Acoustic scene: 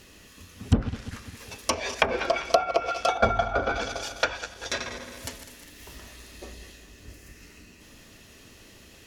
kitchen